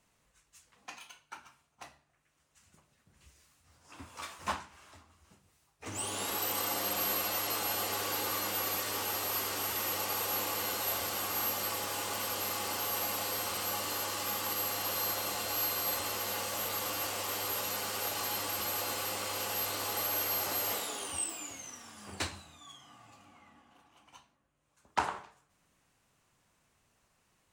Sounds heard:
vacuum cleaner